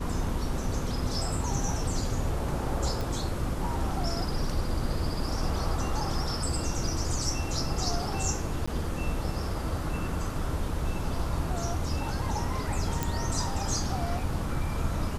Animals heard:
Rufous-capped Warbler, Tropical Kingbird